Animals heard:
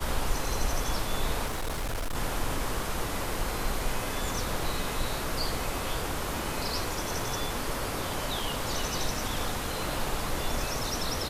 Dusky Flycatcher, MacGillivray's Warbler, Mountain Chickadee, Mountain Quail, Red-breasted Nuthatch